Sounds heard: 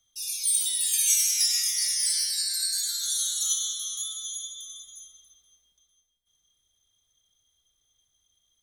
wind chime, chime, bell